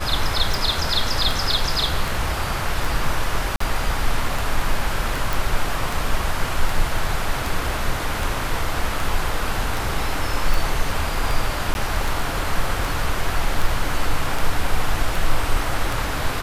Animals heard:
Black-throated Green Warbler, Ovenbird